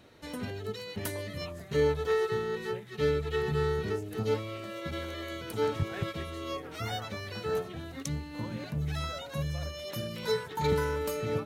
Campfire song
Zoom H2N Field Recording of acoustic performance around campfire in Clearwater, Manitoba.